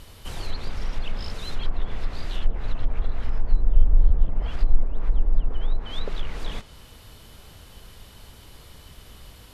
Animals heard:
Eurasian Skylark